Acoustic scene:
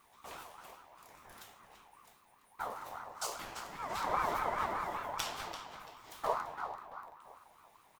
elevator